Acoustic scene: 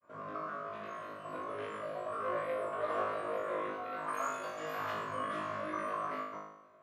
cafe